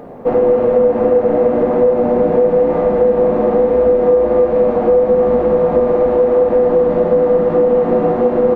Ambience 09. Part of a collection of synthetic drones and atmospheres.